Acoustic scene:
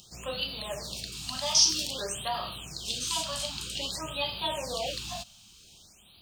subway